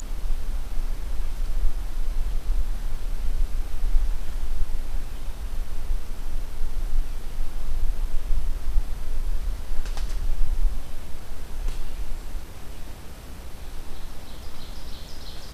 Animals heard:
Ovenbird